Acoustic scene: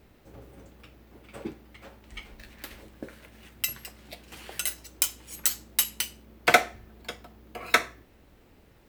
kitchen